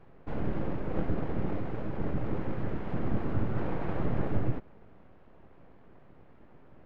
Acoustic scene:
subway